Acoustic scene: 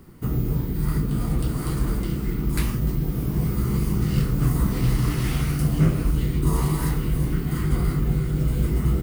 elevator